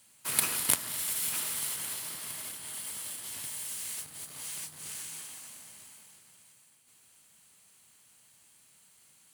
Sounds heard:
hiss